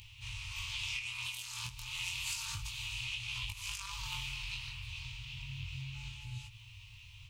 The sound of British Touring Cars racing around Thruxton during qualifying. Stereo. Recorded with Nokia Lumia 1520